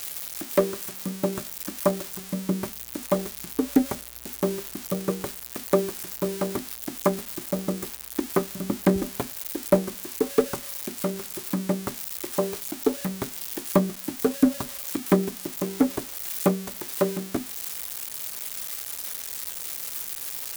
Binaural Bongos (mic test)
Testing the Sennheiser MKE 2002 Binaural Microphones (circa 1973), playing bongos resting on my lap. The microphones are designed to be mounted either on a dummy head or - as I use them here - a user's own ears.
Binaural recordings require headphones for full effect.
binaural, bongos, microphones